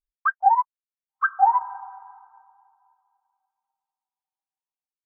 Magic Spell/Curse (Dumbledore Style)
Attempt to recreate from scratch a magic wand sound, similar to the one Dumbledore uses in Harry Potter and the Order of the Fenix, when he casts a water spell against Voldemort . Recreated with a Roland JD-Xi + Protools + Roland Quad-Capture. The first one is a dry version, this way you can add your own reverb to your liking.